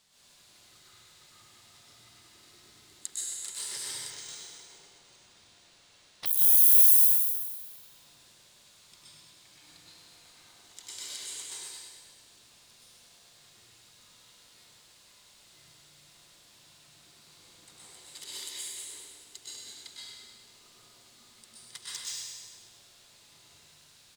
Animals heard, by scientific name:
Metrioptera prenjica